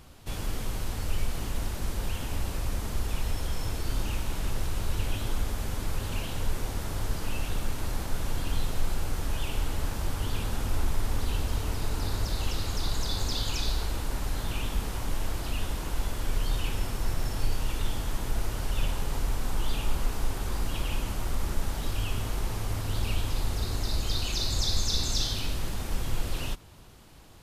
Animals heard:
Black-throated Green Warbler, Ovenbird, Red-eyed Vireo